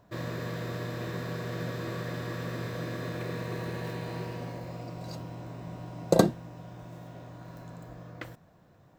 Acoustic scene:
kitchen